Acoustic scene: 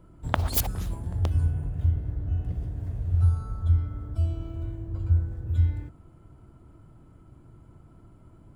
car